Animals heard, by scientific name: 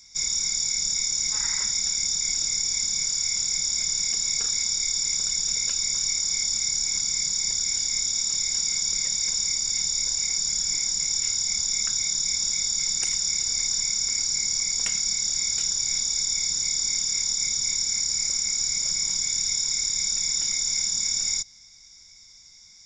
Boana albopunctata